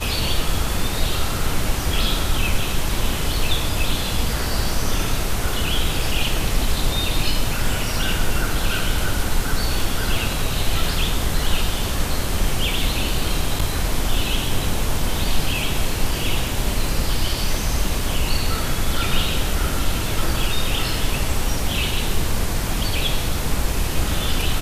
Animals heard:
American Crow, Black-throated Blue Warbler, Eastern Wood pewee, Red-eyed Vireo, Song Sparrow